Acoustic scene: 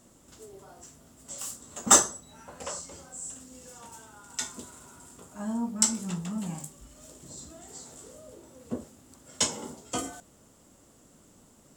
kitchen